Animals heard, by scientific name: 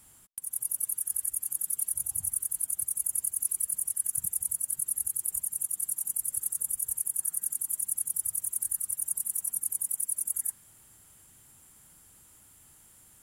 Tettigonia viridissima